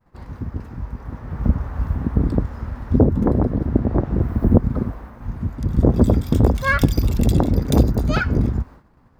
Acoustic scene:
residential area